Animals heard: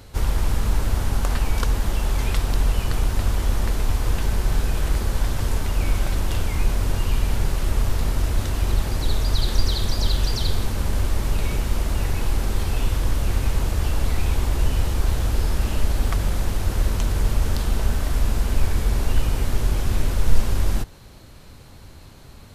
American Robin, Ovenbird